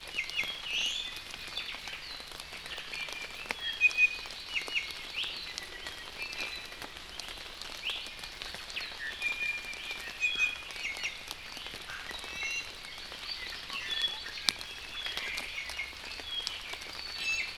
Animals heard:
Apapane, Hawaii Amakihi, Iiwi, Omao